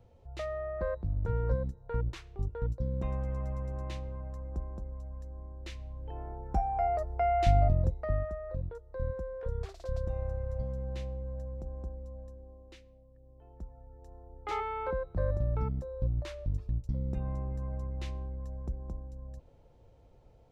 Smooth 68.2 CM
These loops are a set of slow funk-inspired jazz loops with notes of blues overlaying a foundation of trap drums. Slow, atmospheric and reflective, these atmospheric loops work perfectly for backgrounds or transitions for your next project.